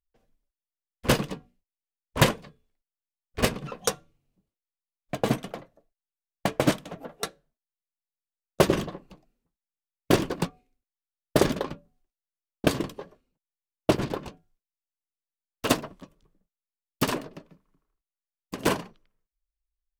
Foley Object Toolbox Metal Drop Mono
Metal Toolbox Drop on different surfaces (various intensities) : Concrete (x5) // Wood (x5) // Gravel (x5) // Grass (x5).
Gear : Rode NTG4+
gravel, hit, metal, object, wood